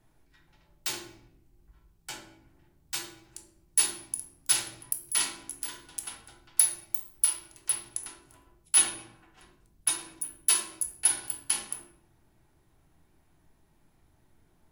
handling some small metal pieces on top of a metal workbench.